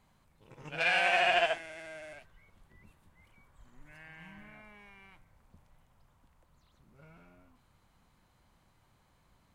Sheep Lambs Rhos Wales 7pm April 1
Every evening on our stay at this sheep farm, the sheep and their lambs would gather by the fence near to us. It was raining heavily and there was some wind. Recorded on a H4N Pro.
field-recording, Ambiance, Countryside, ambient, spring, lambs, field